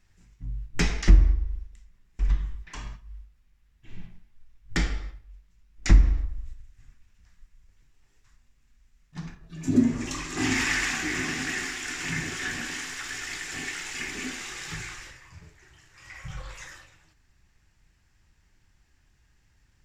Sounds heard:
door open close, toilet flushing